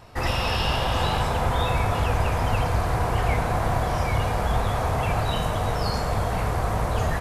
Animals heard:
Gray Catbird, Red-winged Blackbird